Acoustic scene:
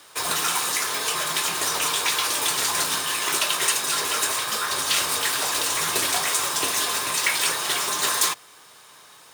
restroom